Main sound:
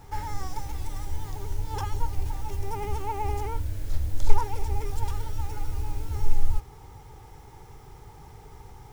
mosquito